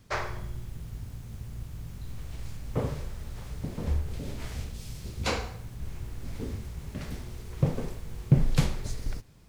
bath mic far
this impulse response was capture inside the 4th floor womens bathroom at the arts place using the zoom h2
space, convolution, reverb, impulse-response, bathroom